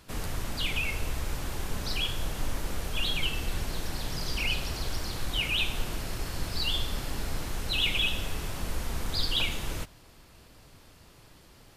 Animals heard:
Ovenbird, Pine Warbler, Red-eyed Vireo